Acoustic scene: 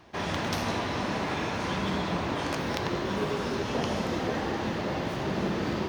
crowded indoor